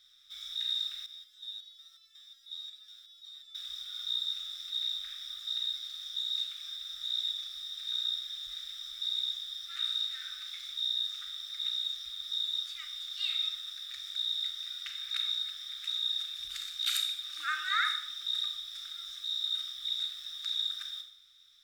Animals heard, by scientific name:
Oecanthus pellucens